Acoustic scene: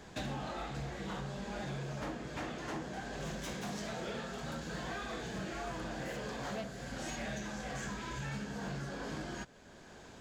crowded indoor